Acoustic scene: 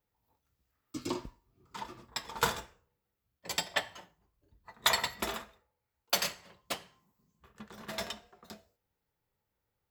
kitchen